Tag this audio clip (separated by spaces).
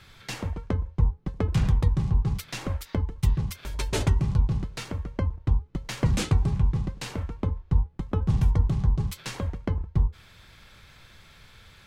beat drum electro loop